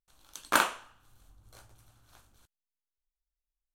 Wrapping, packaging and protecting are arts integral to the smooth flow of goods in an era of globalized consumption n production. Bubble wrap is not bubble wrap; its a protective layer, a thin filament to ensure satisfaction in consumption and the smooth continuation of the social.
Popping Bubbly is the sound of bursting the immunological layer. It was recorded with a Tascam DR100mkii. It's bubble wrap.